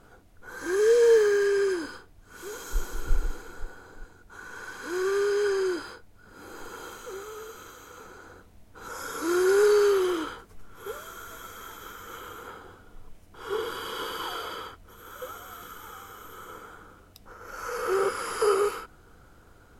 Heavy Breath Wheezing
Breath, Breathing, Wheezing